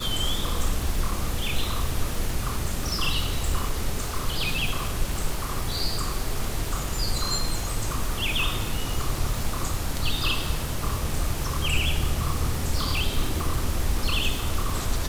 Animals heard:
Blackburnian Warbler, Broad-winged Hawk, Eastern Wood pewee, Red-eyed Vireo, Unknown Mammal